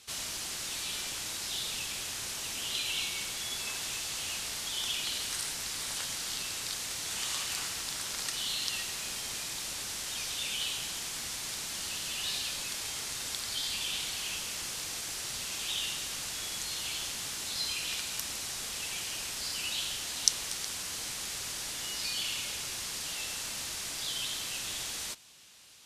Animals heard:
Hermit Thrush, Red-eyed Vireo